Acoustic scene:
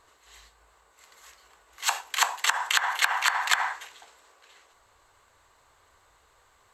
kitchen